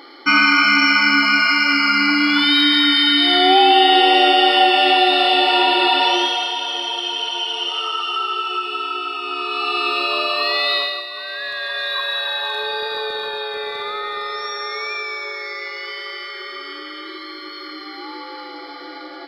ghostly voices
The sound of ghostly wailing voices. Part of my Strange and Sci-fi 2 pack which aims to provide sounds for use as backgrounds to music, film, animation, or even games.
wailing, ghost, synth, dark, sci-fi, electro, atmosphere, music, voice, ambience, processed, ghostly, electronic